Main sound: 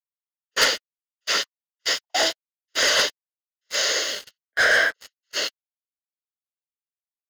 sniff